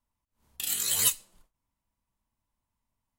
Sound of knife slash. Sound recorded with a ZOOM H4N Pro.
Bruit de couteau. Son enregistré avec un ZOOM H4N Pro.